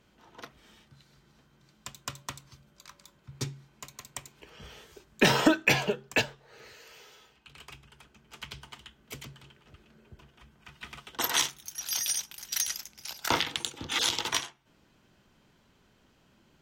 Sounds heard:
keyboard typing, keychain